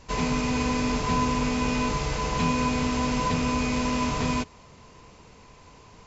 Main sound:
slide rail